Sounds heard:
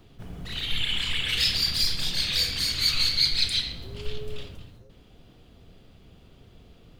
bird, wild animals, animal